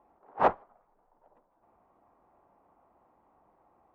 A tissue being quickly pulled from a full box of tissues
scrunched, crumpled, paper